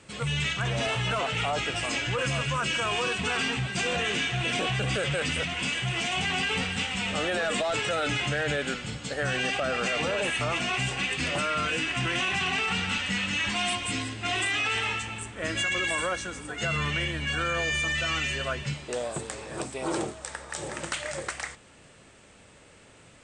Saxophone plays at a Romanian spring festival
Recorded at a Romanian Spring Festival in Lilburn, Georgia.